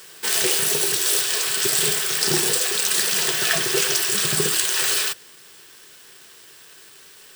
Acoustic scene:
restroom